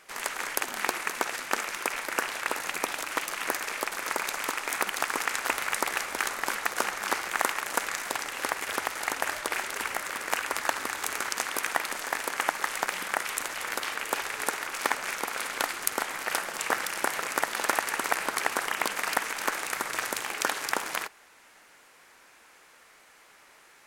R4 00381 FR Applause
Applause recorded in a medium sized theatre hall located in Nanterre (suburb of Paris, France). At the end of the file, applause stop and people start to leave the hall while chatting.
Recorded in December 2022 with a Centrance MixerFace R4R and PivoMic PM1 in AB position.
Fade in/out applied in Audacity.
indoor, hall, clap, auditorium, cheer, hand-clapping, atmosphere, ambience, people, field-recording, hands, Nanterre, wide, show, cheering, crowd, theatre, audience, medium-sized-room, large, claps, enthusiastic, voices, applause, applauding, concert, France, applaud, clapping